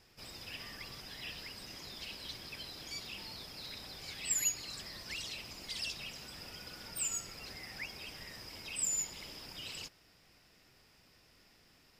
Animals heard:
Southern Black-Flycatcher, White-browed Sparrow-Weaver